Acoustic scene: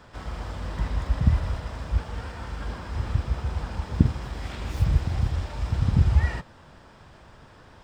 residential area